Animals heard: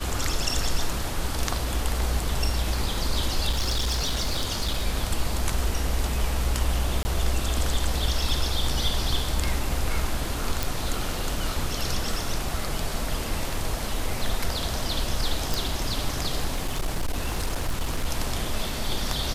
American Robin, Ovenbird, Red-breasted Nuthatch